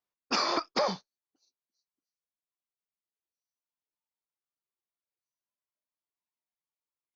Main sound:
cough